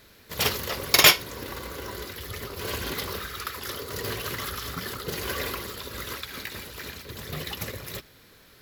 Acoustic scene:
kitchen